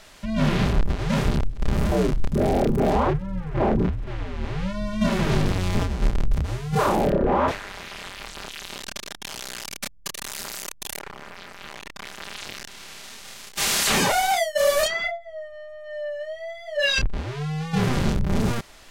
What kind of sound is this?
Cloudlab-200t-V1.2 for Reaktor-6 is a software emulation of the Buchla-200-and-200e-modular-system.
Emulation, 200t, That, 2, Native, Reaktor, Cloudlab, Instruments, Runs, 6, Buchla, V1, Software